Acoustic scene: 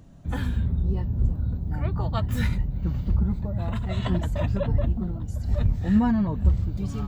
car